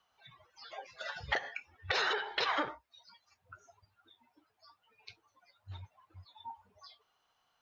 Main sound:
cough